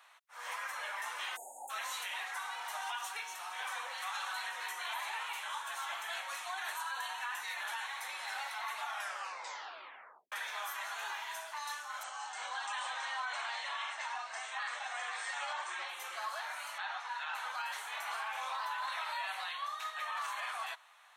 crowd - bar 1
crowd - bar - electric bicycle vancouver